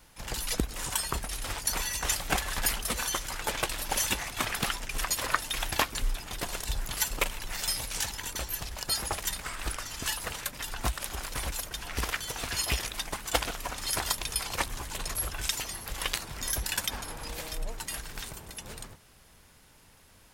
horse steps and chain
Close up of loud horse steps on a forest soil, the a few steps on a road. Rattling of metalic chains.
Frane, jan 2023.
recorded with Shoeps CMC6 MK41
recorded on Sounddevice mixpre6